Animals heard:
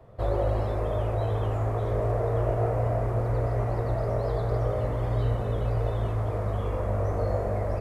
Common Yellowthroat, Gray Catbird, Veery, Yellow Warbler